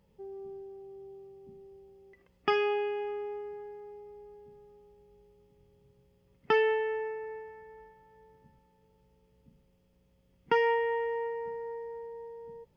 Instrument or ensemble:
electric guitar